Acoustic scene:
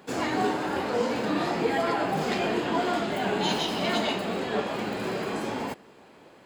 restaurant